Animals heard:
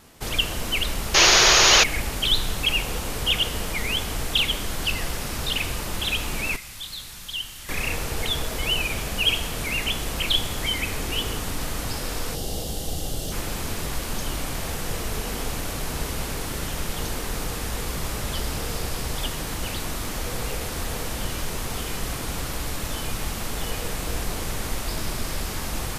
American Robin, Black-headed Grosbeak, Spotted Towhee